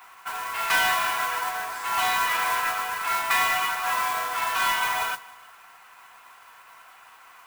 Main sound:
bell